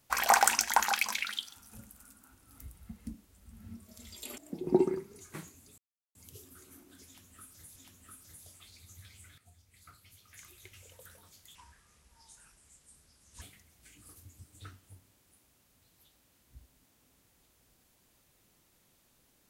Recording of a tap pouring water, very satisfying sound.
Captured using a Shure Motiv MV88.
Processed using iZotope RX Denoise.